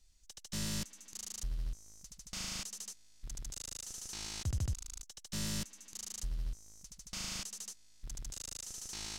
glitch stutter loop 200BPM
A quick glitch sound I made.
200, beat, bpm, glitch, gross, loop, stutter